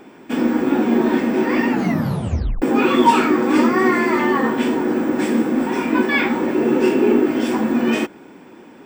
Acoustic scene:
park